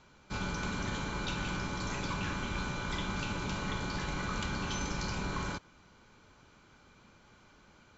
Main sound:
pump